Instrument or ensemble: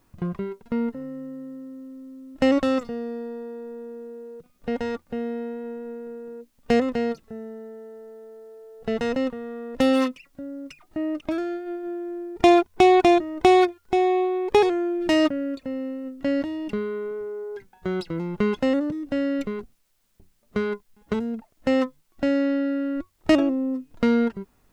acoustic guitar